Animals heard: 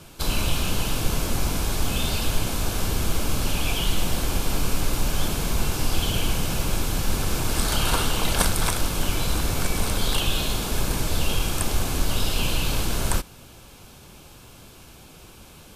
Red-eyed Vireo